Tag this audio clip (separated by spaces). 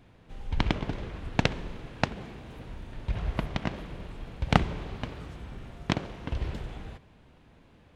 Montreal small fireworks